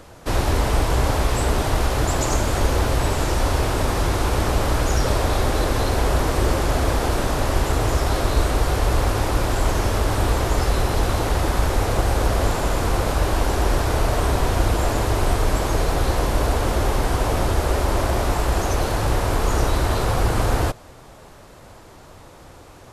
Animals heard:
Black-capped Chickadee